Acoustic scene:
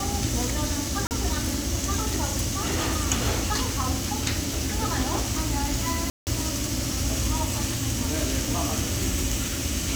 crowded indoor